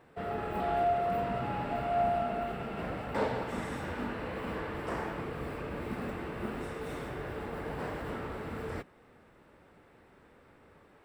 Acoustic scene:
subway station